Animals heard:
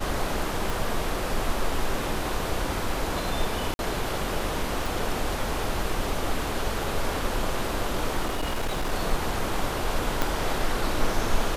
Black-throated Blue Warbler, Hermit Thrush